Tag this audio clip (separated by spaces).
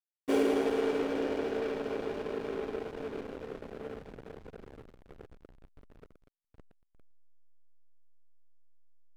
beat drums drum click wood sticks